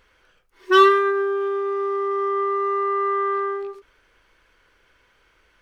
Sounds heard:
wind instrument and woodwind instrument, musical instrument, music